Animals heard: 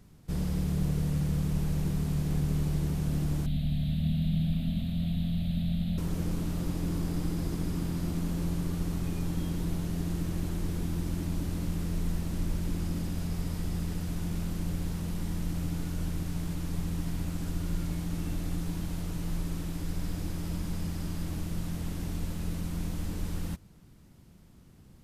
Dark-eyed Junco, Hermit Thrush